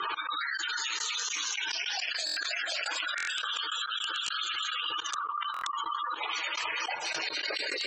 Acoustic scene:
restroom